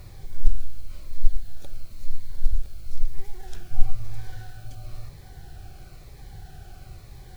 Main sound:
mosquito